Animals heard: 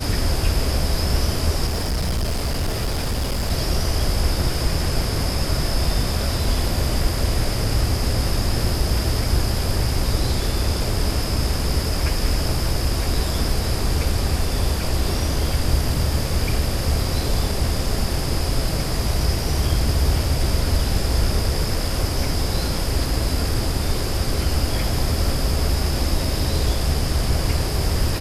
American Goldfinch, Common Grackle